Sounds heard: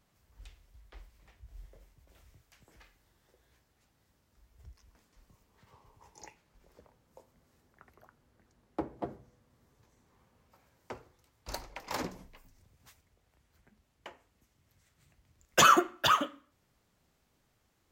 cutlery dishes, footsteps, window open close